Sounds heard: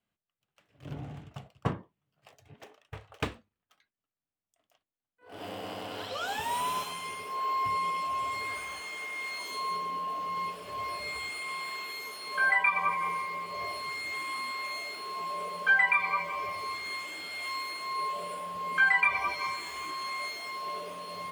phone ringing, vacuum cleaner